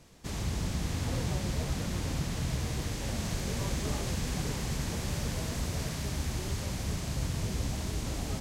tokyo park at dusk
A small park in Higashi-Koenji, Tokyo at dusk. There are some university aged kids drinking and smoking in the background. I wanted to record the fountain sound as well, but the fountain had already been turned off. You can hear some bird, rustling of the wind in the trees and traffic in the distance. Recorded with a pair of mics at 120 degrees.
ambience, background, birds, cityscape, dusk, field-recording, garden, japan, japanese, japanese-language, park, people, public-park, tokyo, traffic, trees